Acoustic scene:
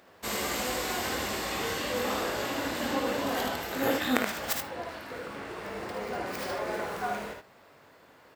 subway station